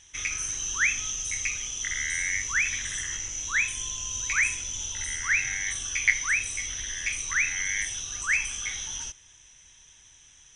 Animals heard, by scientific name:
Leptodactylus fuscus, Pithecopus azureus